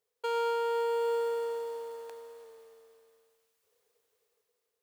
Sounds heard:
acoustic guitar, guitar, plucked string instrument, musical instrument, music